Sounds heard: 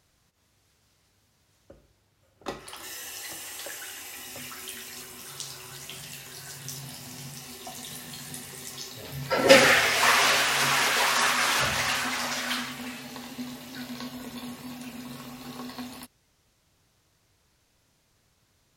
running water, toilet flushing